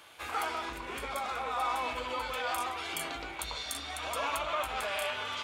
domingo familiar por la educacion 01 - quien mato a gaete
quien mato a gaete - mauricio redoles